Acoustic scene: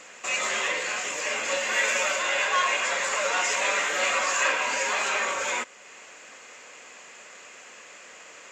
crowded indoor